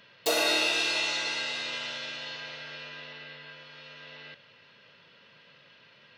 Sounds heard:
crash cymbal, cymbal, percussion, musical instrument, music